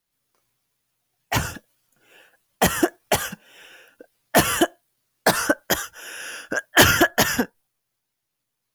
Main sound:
cough